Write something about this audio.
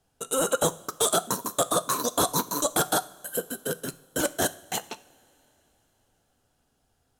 A guy getting choked.
choke, choking, cough, male